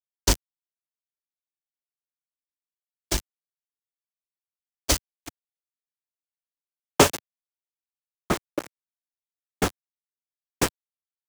banging window wooden frame
Banging a small window frame
bang, wooden